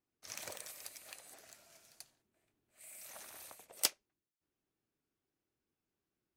Measuring tape - pulling out and retracting.